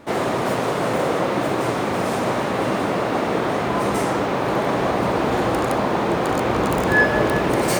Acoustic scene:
subway station